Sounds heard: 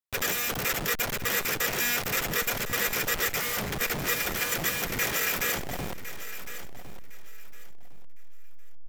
printer, mechanisms